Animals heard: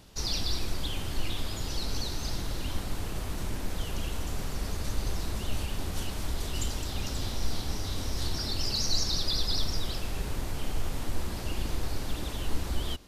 Chestnut-sided Warbler, Indigo Bunting, Ovenbird, Red-eyed Vireo, Scarlet Tanager